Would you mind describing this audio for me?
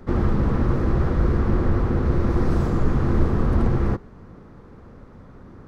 HIGHWAY CAR INT FRONT ST 01
Honda Civic 2001 at 100km/hr on transcanada highway going across bridge - thumps at beginning are seams of concrete segments of bridge - and onto island. Few passbys, windows shut recording of interior with SamsonH2 surround mode - two stereo pairs - front and back
car, highway, canda, interior